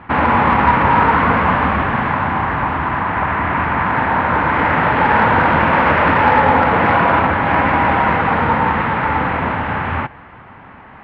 Cars passing in both directions. Recorded on Columbus Drive near Grant Park in Chicago. Equipment: Zoom H4N, 80Hz low cut and general limiter enabled.
ambient, automobiles, background